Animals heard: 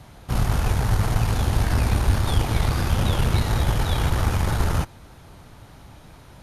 American Robin, Northern Cardinal